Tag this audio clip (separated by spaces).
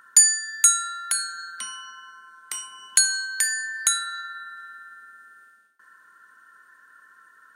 bell big-ben chimes church-bell london phone ringtone telephone